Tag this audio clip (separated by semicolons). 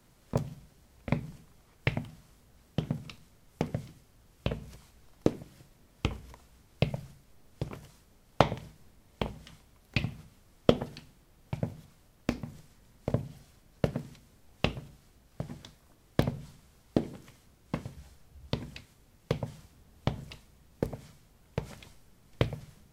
steps; footstep; footsteps